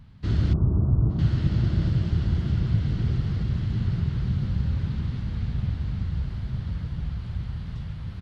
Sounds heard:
fixed-wing aircraft and airplane, aircraft, vehicle